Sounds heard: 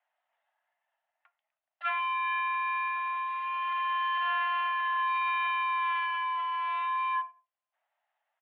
wind instrument and woodwind instrument, musical instrument, music